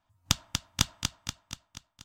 hand clap with effects
this sound started with a simple recording (yeti microphone) of me clapping my hands. I later added effects to it in Ableton.
percussion, clap, beat, effects, drum, delay, body-percussion